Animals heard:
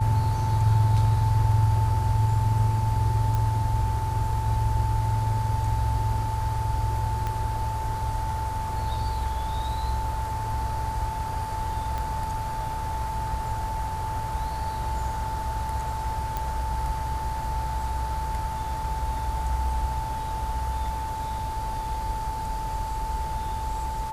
Eastern Wood-Pewee